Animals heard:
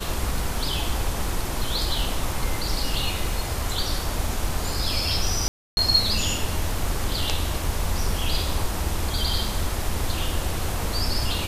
Black-throated Green Warbler, Red-eyed Vireo